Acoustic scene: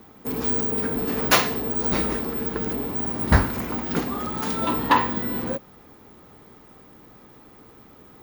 cafe